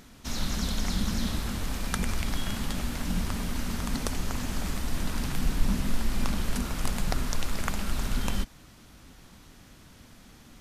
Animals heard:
Hermit Thrush, Ovenbird